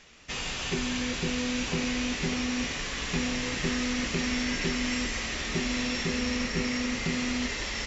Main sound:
slide rail